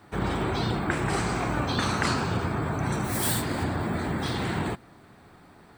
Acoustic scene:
park